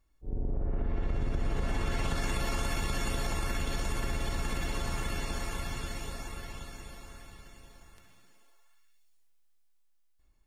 magic wand
nice soft hit from space
space, mystical, hit